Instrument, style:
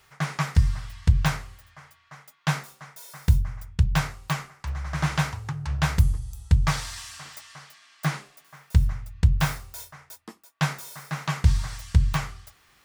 drum kit, rock